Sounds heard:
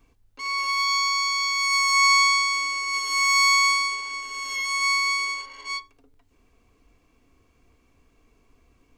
bowed string instrument, musical instrument, music